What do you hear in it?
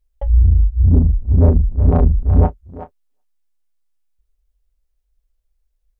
bass flappy
electronic, bass, loop, electro, synth, house, techno, rave, 120bpm, club, trance, dance, progression, bassline